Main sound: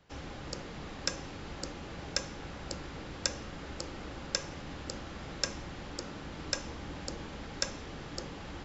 valve